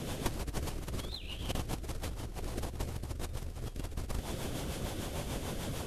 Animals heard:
Yellow-throated Vireo